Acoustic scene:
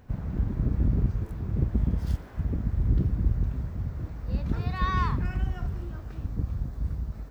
residential area